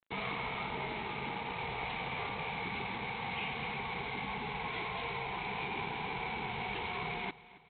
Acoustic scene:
subway